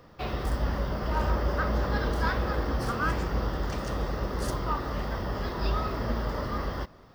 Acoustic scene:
residential area